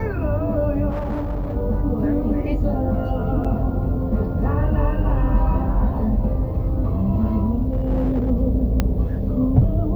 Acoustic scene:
car